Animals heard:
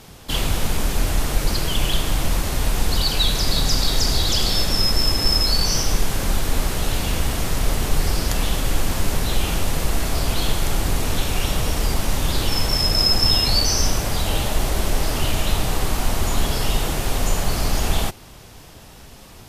Black-throated Green Warbler, Ovenbird, Red-eyed Vireo